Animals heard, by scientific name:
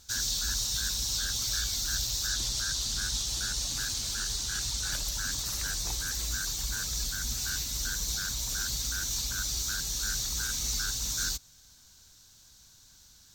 Neocurtilla hexadactyla